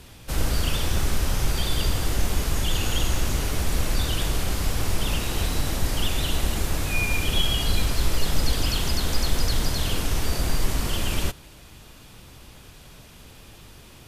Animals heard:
Black-capped Chickadee, Hermit Thrush, Ovenbird, Red-eyed Vireo